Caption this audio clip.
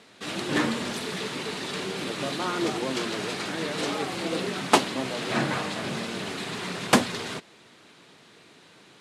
Chinatown Fish Market (RT)
Inside a fish market in Chinatown New York City
people, new-york, tone, market, city, store